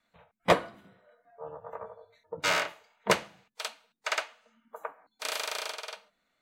been asked on a number of occasions to up load this creaky door sample it all broken up and nees construcking
creaking, creaky, door, samples